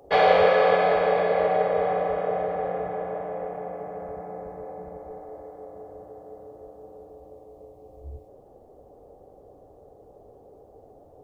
Single hit on an old Zildjian crash cymbal, recorded with a stereo pair of AKG C414 XLII's.